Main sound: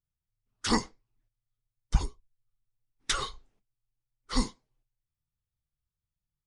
shout